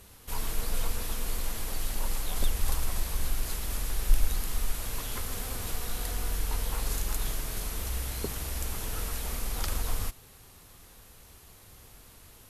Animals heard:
Eurasian Skylark